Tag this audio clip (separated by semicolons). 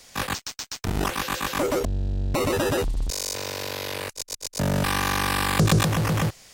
virus; bit; error; drum; Glitch; robot; space; android; machine; rgb; robotic; artificial; art; databending; console; failure; spaceship; experiment; computer; system; droid; game; cyborg; command